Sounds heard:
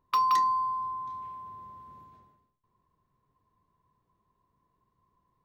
bell